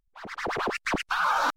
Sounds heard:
scratching (performance technique), musical instrument, music